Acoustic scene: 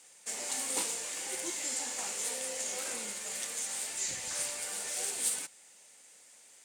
crowded indoor